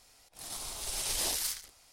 S016 Brake Gravel Mono
Rally car braking on a gravel stoned surface